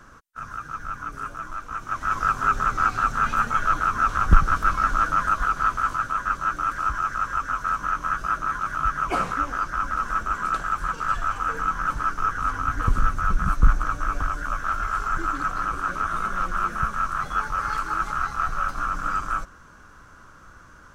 Recorded in Bangkok, Chiang Mai, KaPhangan, Thathon, Mae Salong ... with a microphone on minidisc
temples, street, machines, thailand